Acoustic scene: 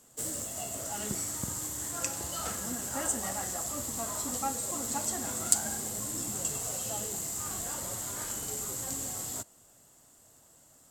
restaurant